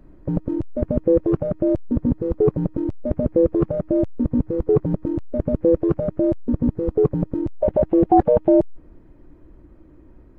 george in da tekjunglematrix
a button sequence of a phone transformed into a tekno sound
weird, phone